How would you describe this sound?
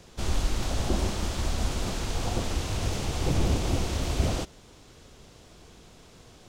End Of Summer Rain On A The Hague Balcony
A end of summer rain/thunder recording on a balcony in the city of The Hague, The Netherlands.
thunder, city, balcony, rain, the-hague, den-haag